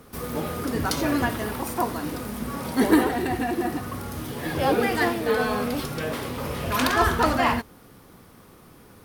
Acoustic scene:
restaurant